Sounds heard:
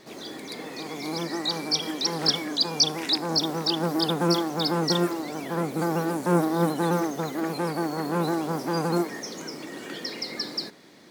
buzz, bird, insect, wild animals, animal